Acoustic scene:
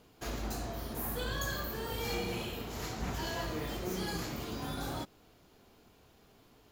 cafe